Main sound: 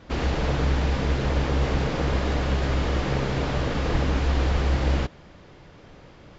fan